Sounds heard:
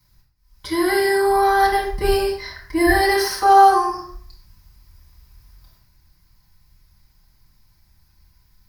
female singing, singing, human voice